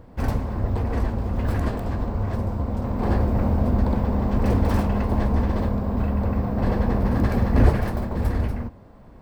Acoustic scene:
bus